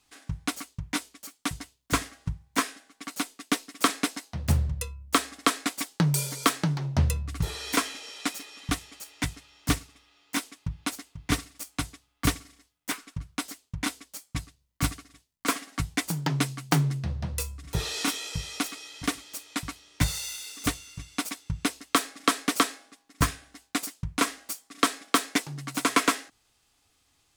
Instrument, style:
drum kit, neworleans